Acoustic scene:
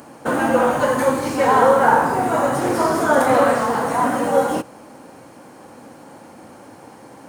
crowded indoor